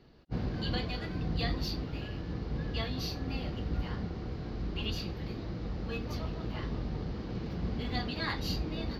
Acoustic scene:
subway